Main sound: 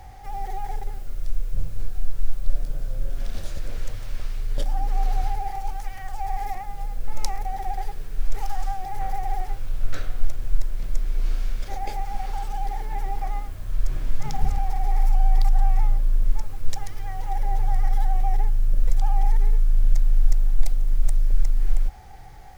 mosquito